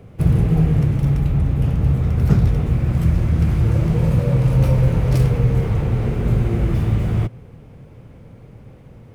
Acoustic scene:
bus